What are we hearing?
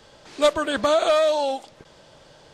philadelphia libertybellloop
A loopable absurd outburst that I usually cut out once when editing inside Liberty Bell exhibit in Philadelphia recorded with DS-40 and edited in Wavosaur.
loop, liberty-bell, independence-hall, philadelphia, field-recording, city